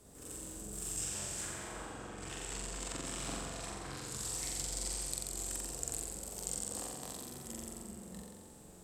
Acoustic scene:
elevator